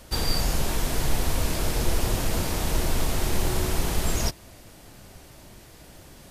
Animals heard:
Black-capped Chickadee, Black-throated Green Warbler